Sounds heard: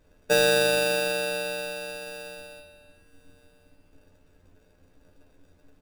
acoustic guitar, guitar, plucked string instrument, musical instrument, music